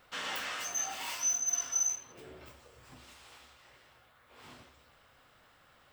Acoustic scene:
restroom